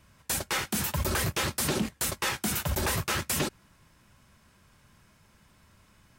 Electro Drums mixed up with some flange wave.